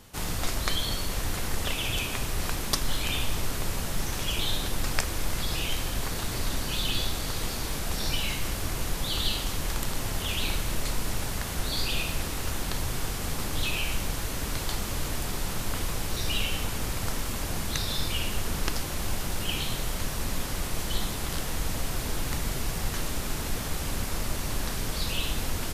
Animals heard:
Ovenbird, Red-eyed Vireo